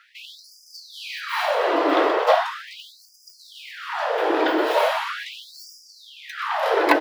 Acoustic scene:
restaurant